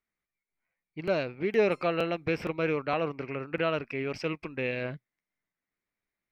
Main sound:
sniff